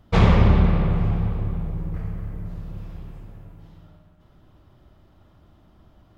Door Slam 1
There's a staircase where my college radio station is and this door slam gets me every time - metallic slam with big, booming reverb. I posted another version that includes an additional door clicking sound at the beginning, it's called "door slam 2".
closing, reverb, slam, close, door, slamming